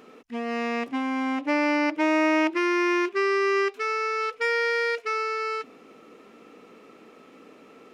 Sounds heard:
wind instrument and woodwind instrument, musical instrument, music